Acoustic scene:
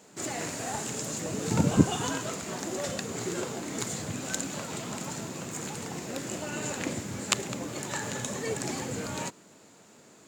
park